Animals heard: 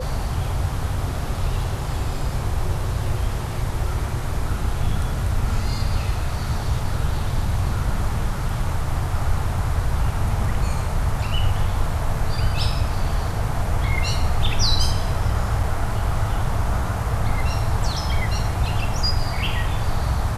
Eastern Towhee, Gray Catbird